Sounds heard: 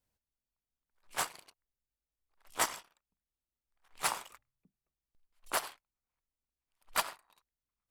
rattle